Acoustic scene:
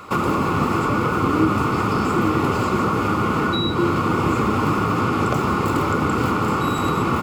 subway station